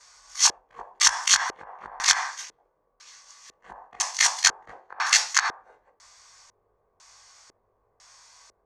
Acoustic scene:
kitchen